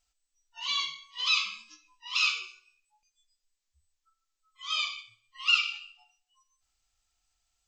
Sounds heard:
bird vocalization and bird call and bird song, bird, wild animals, animal